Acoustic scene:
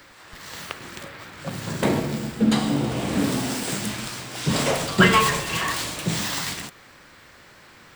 elevator